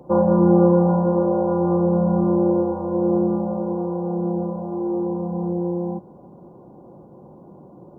A recording of a deep, low frequency bell.